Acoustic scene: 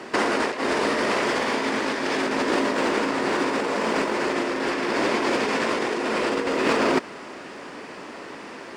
street